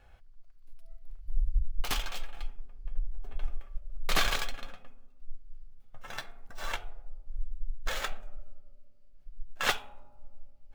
Metal door TZIA n wind...
A small metal door at the mountains of Gia, Greece.
This wrought iron gate is to keep seeps in, in order not to escape - recorded with zoom h4n